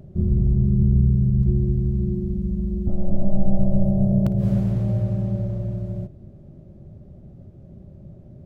2023-01-07-dark-ambient-horror-ambience-002
creepy spooky haunted dark deep void black darkness
darkness, creepy, dark, black, spooky, void, haunted, deep